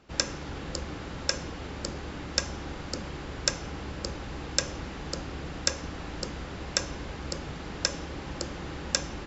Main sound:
valve